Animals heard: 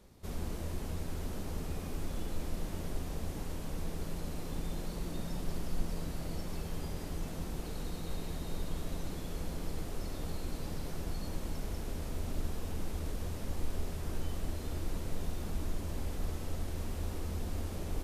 Hermit Thrush, Winter Wren